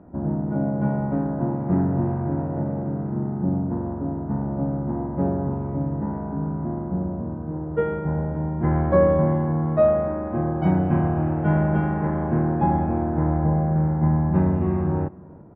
F Sharp Pentatonic Improv 05
Deep, even rumbling, soulful, Celtic sound, keys
pentatonic, celtic, instrumental, keys, soulful, deep, improvised, piano, f-sharp